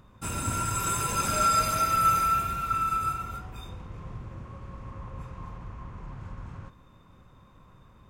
Exterior recording of a T train departing Coolidge Corner with street noise.Recorded using 2 omni's spaced 1 foot apart.